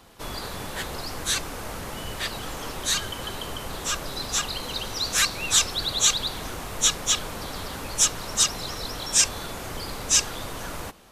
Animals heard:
Dusky Flycatcher, Green-tailed Towhee, MacGillivray's Warbler, Mountain Chickadee, Steller's Jay